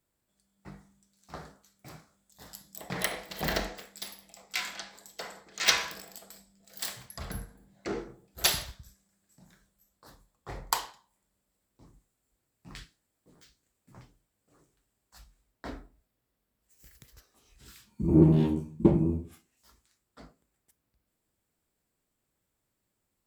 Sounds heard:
door open close, footsteps, keychain, light switch